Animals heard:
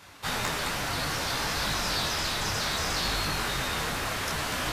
Black-capped Chickadee, Ovenbird